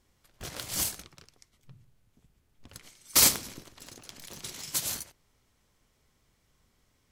Plastic Chips and Packaging
Playing around with a bag of 3d puzzle chips in its original packaging.
Recorded with a Zoom H2. Edited with Audacity.
Plaintext:
HTML: